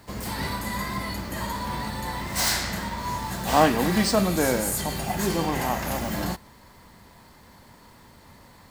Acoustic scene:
restaurant